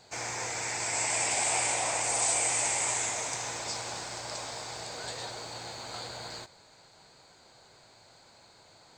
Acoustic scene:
street